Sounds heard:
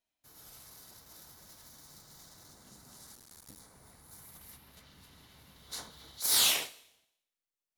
fireworks, explosion